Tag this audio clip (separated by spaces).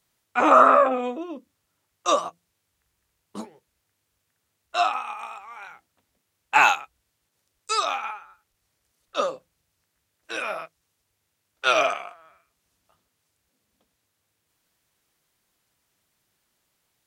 fear agony screams recording